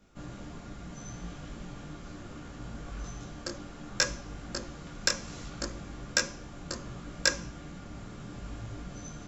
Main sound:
valve